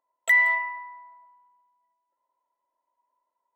metal cracktoy crank-toy toy childs-toy musicbox